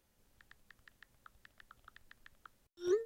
Short Text and Send
iPhone text message with three words and send
iPhone, Send-text, Text